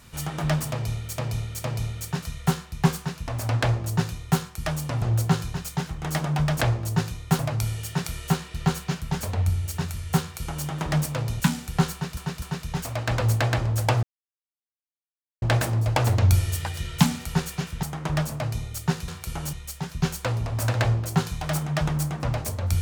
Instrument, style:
drum kit, latin